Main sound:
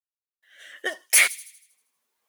sneeze